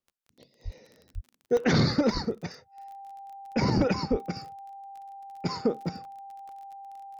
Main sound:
cough